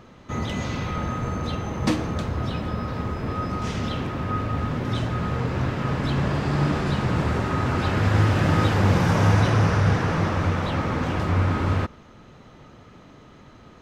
Downtown LA 05
One in a set of downtown los angeles recordings made with a Fostex FR2-LE and an AKG Perception 420.